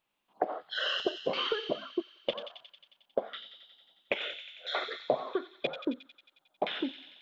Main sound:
cough